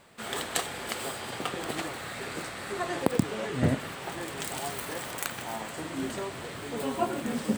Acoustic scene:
crowded indoor